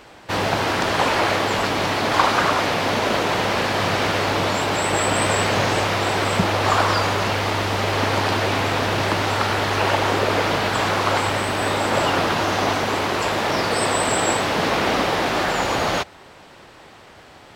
10.River-Foyers-Banks
Recording of the river Foyers not far from Loch Ness. You can hear the water splashing on the banks of the river and the waves on the shore of the loch.
birds, river, water, field-recording